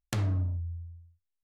tom dnb
made by mixing synthesized sounds and self-recorded samples, compressed and EQ'd.
drum-n-bass, fat, tom, tom-tom